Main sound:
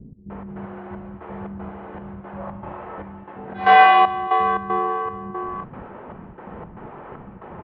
bell